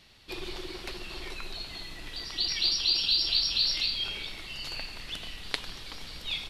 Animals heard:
Hawaii Amakihi